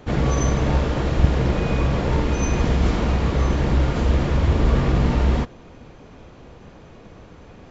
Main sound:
fan